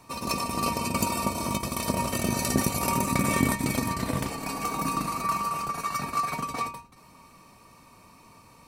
Just dragging a concrete block on the ground.
creepy, grave, soundeffect, stone